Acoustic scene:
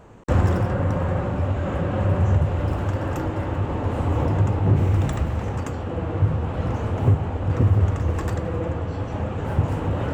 bus